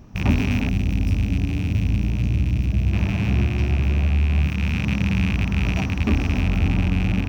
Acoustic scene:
bus